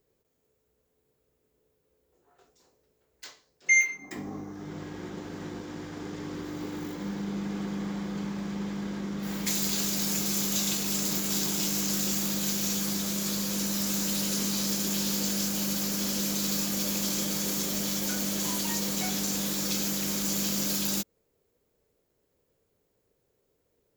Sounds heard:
microwave, phone ringing, running water